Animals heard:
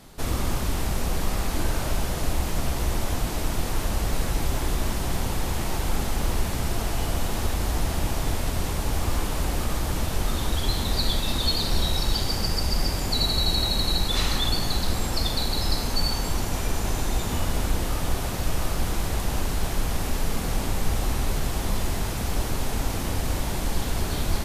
Ovenbird, Winter Wren